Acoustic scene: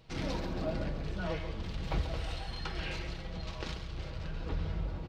bus